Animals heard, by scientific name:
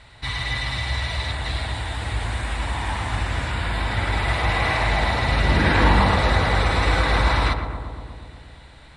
Psaltoda harrisii